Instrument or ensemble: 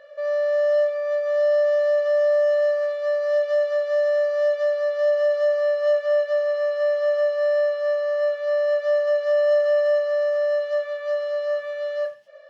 baroque alto recorder